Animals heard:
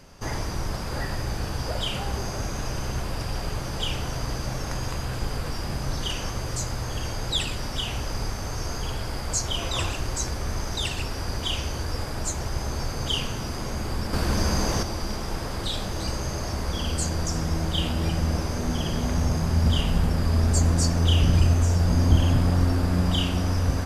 Boat-billed Flycatcher, Rufous-capped Warbler